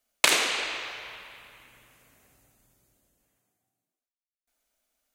3AUC IR COMBI PROCESSED 001
These samples were all recorded at Third Avenue United Church in Saskatoon, Saskatchewan, Canada on Sunday 16th September 2007. The occasion was a live recording of the Saskatoon Childrens' Choir at which we performed a few experiments. All sources were recorded through a Millennia Media HV-3D preamp directly to an Alesis HD24 hard disk multitrack.Impulse Responses were captured of the sanctuary, which is a fantastic sounding space. For want of a better source five examples were recorded using single handclaps. The raw impulse responses are divided between close mics (two Neumann TLM103s in ORTF configuration) and ambient (a single AKG C426B in A/B mode pointed toward the roof in the rear of the sanctuary).
avenue, choir, church, impulse, location-recording, processed, response, sanctuary, third, united